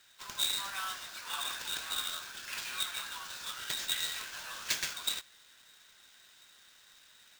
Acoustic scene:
crowded indoor